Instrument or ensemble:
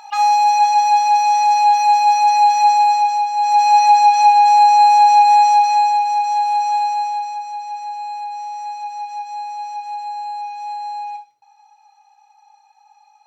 baroque alto recorder